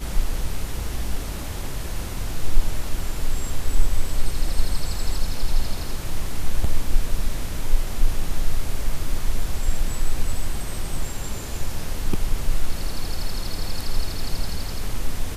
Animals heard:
Dark-eyed Junco, Golden-crowned Kinglet